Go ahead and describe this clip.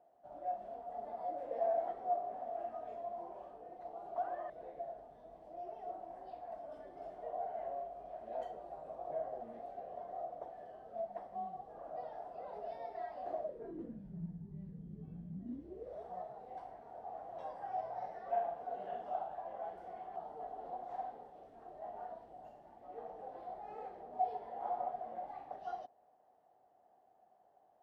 Restaurant Suzhou China
Restaurant ambiance in Suzhou, China.